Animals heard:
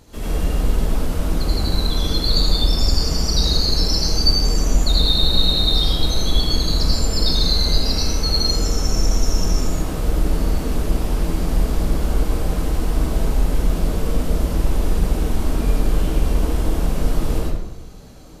Black-throated Green Warbler, Hermit Thrush, Winter Wren, Yellow-rumped Warbler